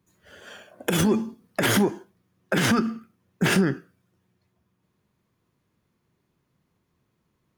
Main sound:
sneeze